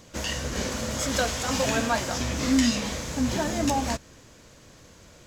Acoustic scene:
restaurant